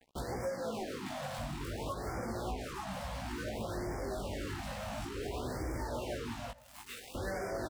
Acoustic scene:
crowded indoor